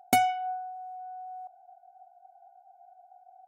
Looped, nylon string guitar note
acoustic, guitar, nylon-guitar, single-notes